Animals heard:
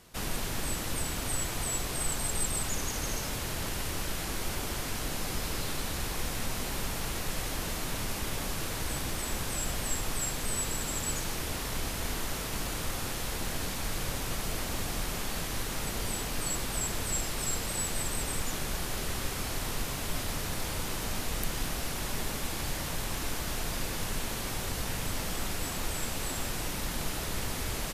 Golden-crowned Kinglet